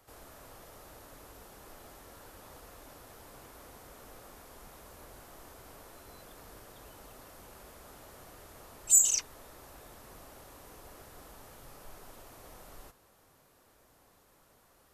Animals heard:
American Robin, White-crowned Sparrow